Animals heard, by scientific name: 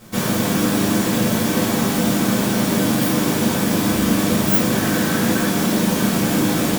Tessellana orina